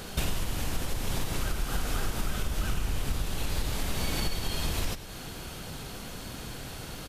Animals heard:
American Crow, Black-throated Green Warbler, Hermit Thrush, Red-eyed Vireo